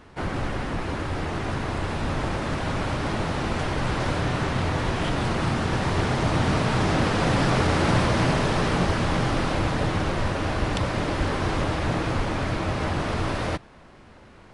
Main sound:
wind